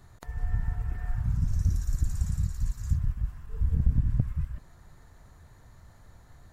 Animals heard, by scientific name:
Chorthippus biguttulus